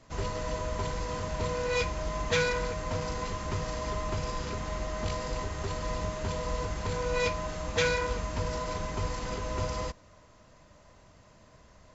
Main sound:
slide rail